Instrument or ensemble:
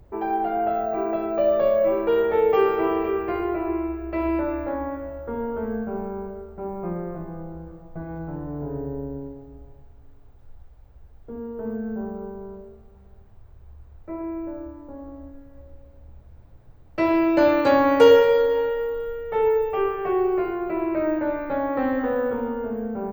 solo piano